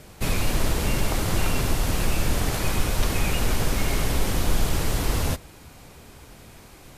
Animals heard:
American Robin